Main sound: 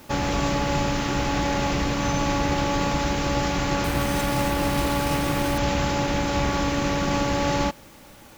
fan